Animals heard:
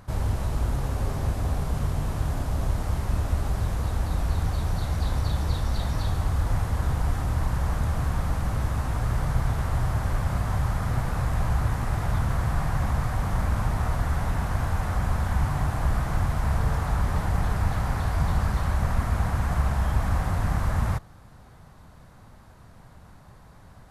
Ovenbird